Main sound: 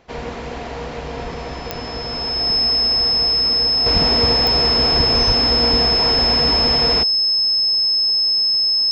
fan